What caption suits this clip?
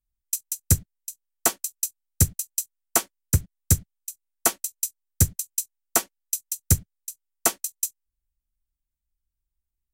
SMG Loop Drum Kit 1 Mixed 80 BPM 0099
drumloop, kick-hat-snare